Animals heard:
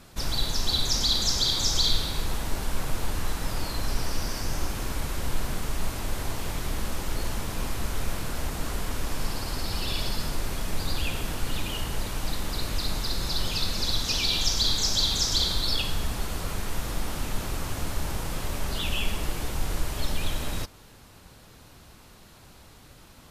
Black-throated Blue Warbler, Ovenbird, Pine Warbler, Red-eyed Vireo